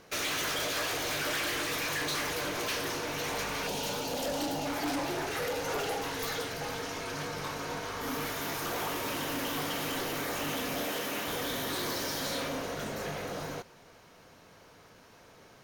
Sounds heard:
running water, toilet flushing